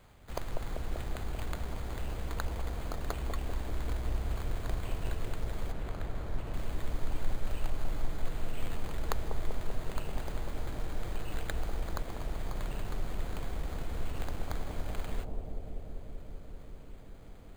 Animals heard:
Ovenbird, Red-eyed Vireo